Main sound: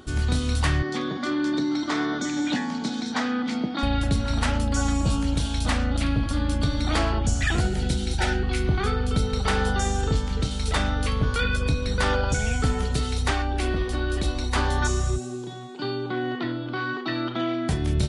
guitar